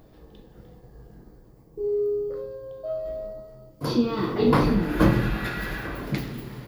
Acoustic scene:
elevator